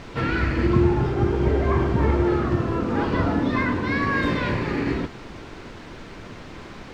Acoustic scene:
park